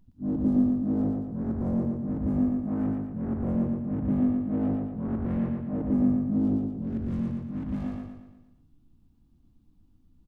bass resample 6
crazy bass sounds for music production